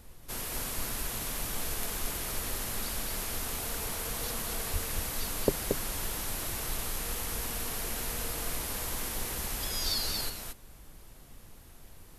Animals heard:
Hawaii Amakihi